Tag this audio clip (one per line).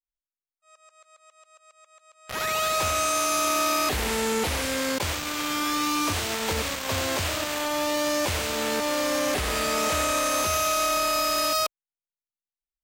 EL
horse